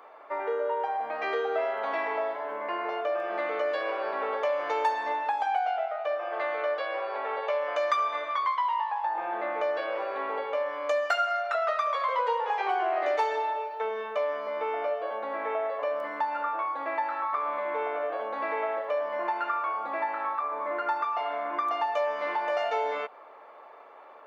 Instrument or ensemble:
solo piano